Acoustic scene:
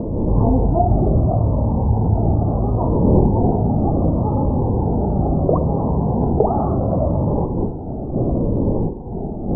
residential area